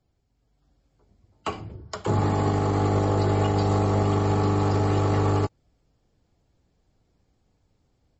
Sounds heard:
coffee machine